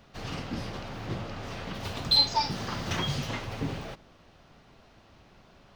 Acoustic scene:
bus